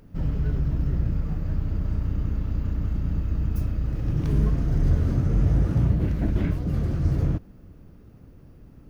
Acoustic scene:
bus